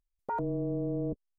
Synthesized version of drone blip sound from Oblivion (2013) movie.
Synth: U-HE Zebra
Processing: none
blip, communication, drone, oblivion, signal, ui